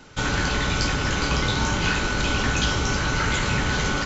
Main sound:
pump